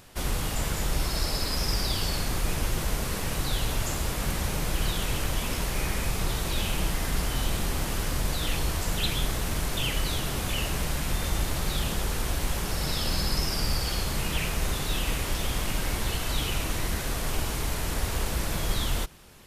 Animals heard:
Orange-crowned Warbler, Western Tanager